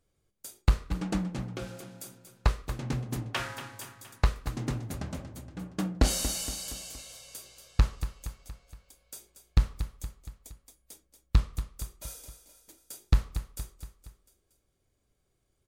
Reggae drum loops